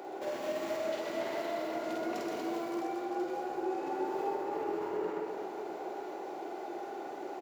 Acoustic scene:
bus